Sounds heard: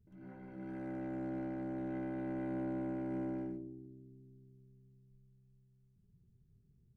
bowed string instrument, musical instrument, music